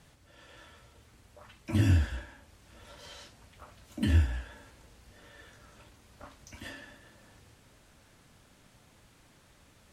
Content warning
I’m always chuckling at characters who vomit in shows because they usually just cough and spit up. Mine action is quite loud, violent, and rough. There’s really no way to do this stealthily.
ill, vomit, Natsot, sick, vomiting